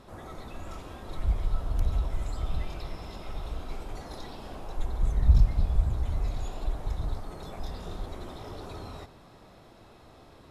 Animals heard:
Canada Goose, Red-winged Blackbird, unidentified bird